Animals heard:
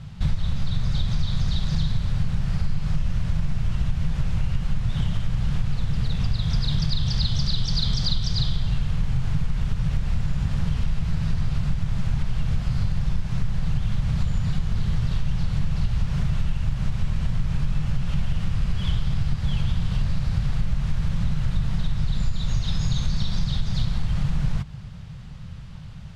Black-throated Blue Warbler, Brown Creeper, Ovenbird, Pine Warbler, Scarlet Tanager